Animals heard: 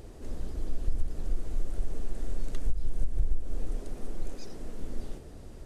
Hawaii Amakihi